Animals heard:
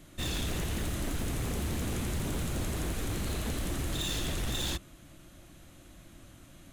Blue Jay